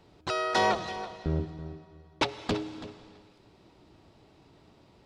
guitar.coda02
a short coda played with Ibanez electric guitar, processed through Korg AX30G multieffect (clean)
electric-guitar, musical-instruments